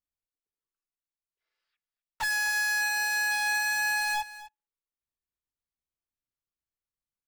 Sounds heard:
trumpet, brass instrument, musical instrument, music